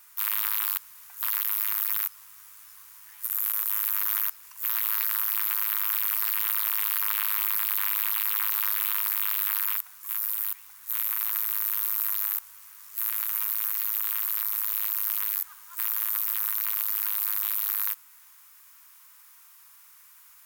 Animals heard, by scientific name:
Roeseliana roeselii